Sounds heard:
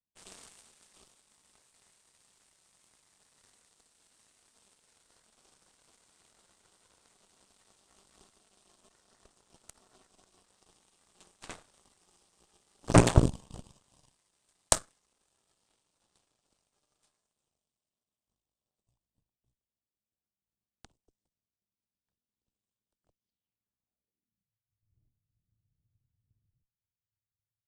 door open close, footsteps, light switch, running water, toilet flushing